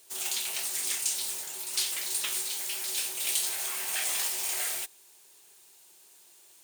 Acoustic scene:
restroom